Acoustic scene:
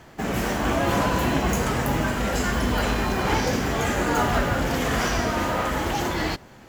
crowded indoor